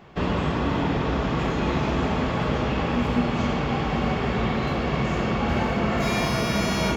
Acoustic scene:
subway station